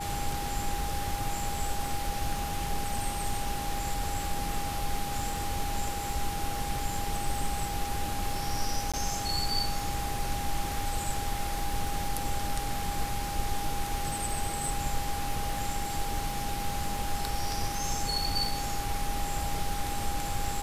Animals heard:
Black-throated Green Warbler, Golden-crowned Kinglet